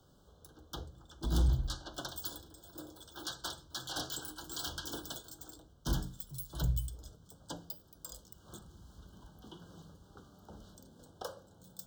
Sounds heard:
door open close, footsteps, keychain, light switch